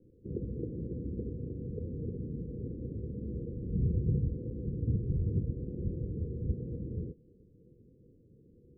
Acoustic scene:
residential area